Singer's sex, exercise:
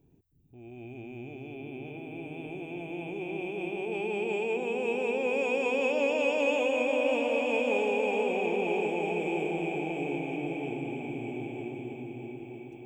male, scales